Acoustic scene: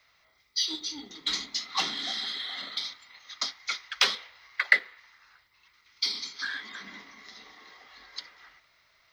elevator